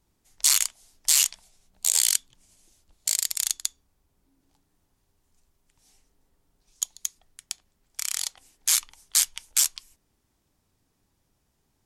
Socket spanner being used
metal, ratchet, socket, spanner, wrench